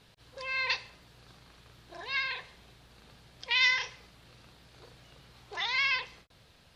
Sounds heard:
meow, cat, domestic animals and pets, animal